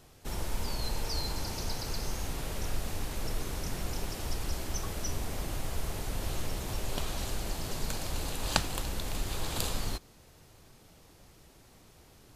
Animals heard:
Black-throated Blue Warbler, Nashville Warbler, Unknown